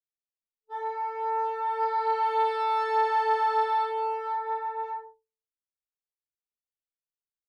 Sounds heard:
wind instrument and woodwind instrument, musical instrument, music